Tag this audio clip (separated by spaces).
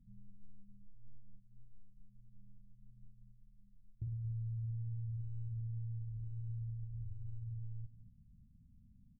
sci-fi bass synthsizer ambience outher backgroung creepy deep remix electro pad dark suspence score space synth spooky soundscape soundesign ambient low illbient filter film atmosphere reverb processed soundtrack